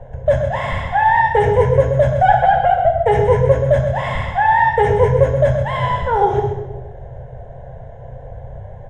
breakup vocal remix 140 bpm
I took a selection then chopped, sequenced, and leveled it to a 4-bar loop at 140 bpm. since it's all eighth notes, it could work at 70 bpm for dubstep.
Sounds freakin' nuts if you double the pitch :)
"Break up: You're sorry?" by AmeAngelofSin
female, 140, vocals, loop, bpm